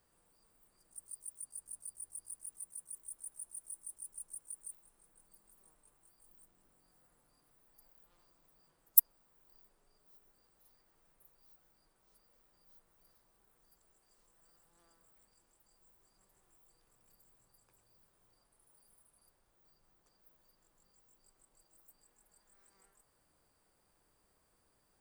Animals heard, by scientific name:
Poecilimon ornatus